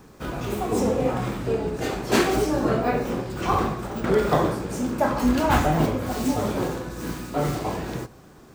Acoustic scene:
cafe